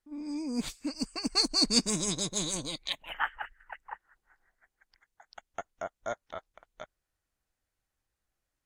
Evil Laugh 3
cackle, demented, evil, halloween, laugh, maniacal